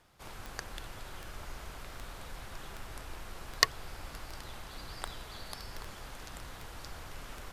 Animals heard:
Common Yellowthroat